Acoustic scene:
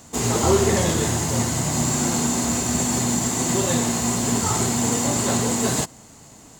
cafe